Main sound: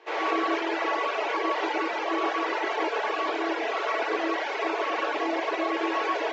fan